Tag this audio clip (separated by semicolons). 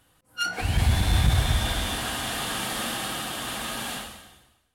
UEM; Universidad-Europea-de-Madrid; paisaje-sonoro; soundscape